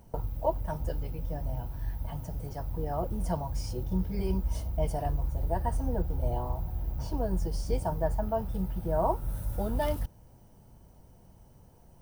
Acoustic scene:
car